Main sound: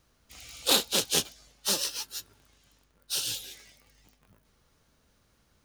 sniff